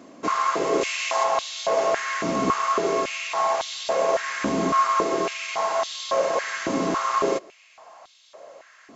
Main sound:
fan